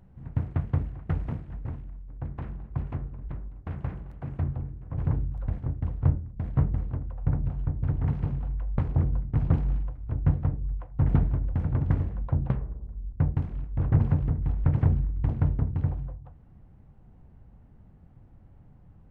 War Drums 5
Keyboard improve processed through virtual synthesizer as ethnic drums.
drum-loop, drums, ethnic, improvised, percussion, percussion-loop, percussive, synth, synthesizer, war